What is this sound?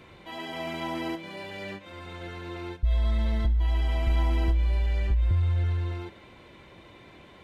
dubstep bass
drum and bass with some synth and electronic stuff